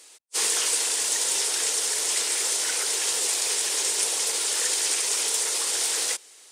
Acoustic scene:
restroom